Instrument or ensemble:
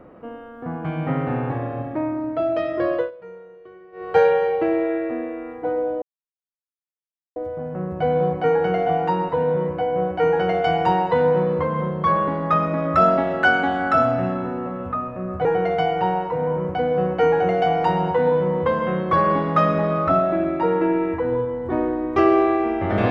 solo piano